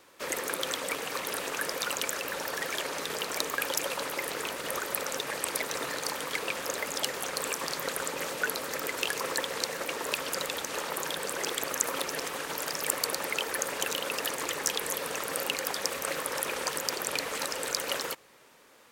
Small river 3
This is a small river that crosses the hills near the town I live in. I recorded this standing real close to the water to catch even the tiniest drops.